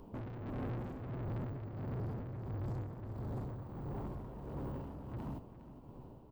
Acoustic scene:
car